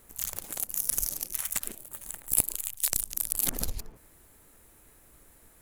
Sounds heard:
crumpling and crinkling